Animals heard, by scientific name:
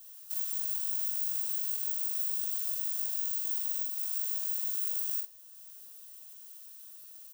Poecilimon zwicki